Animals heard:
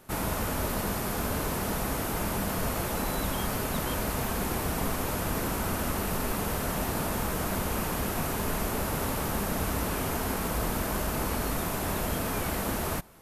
Clark's Nutcracker, White-crowned Sparrow